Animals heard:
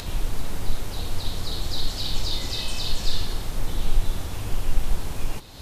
Ovenbird, Scarlet Tanager, Wood Thrush